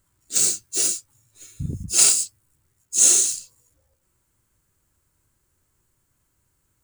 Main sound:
sniff